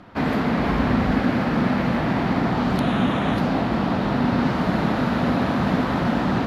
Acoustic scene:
subway station